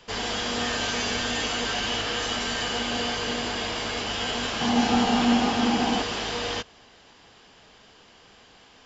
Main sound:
fan